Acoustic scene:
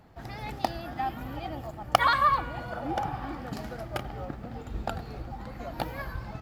park